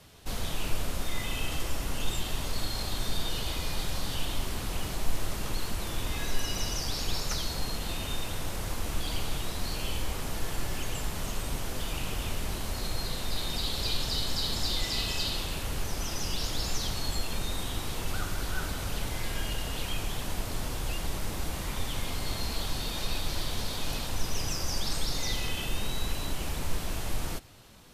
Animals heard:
American Crow, Black-capped Chickadee, Blackburnian Warbler, Chestnut-sided Warbler, Eastern Wood pewee, Ovenbird, Red-eyed Vireo, Wood Thrush